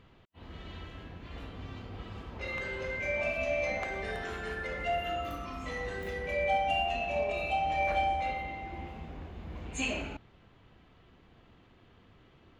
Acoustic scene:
subway station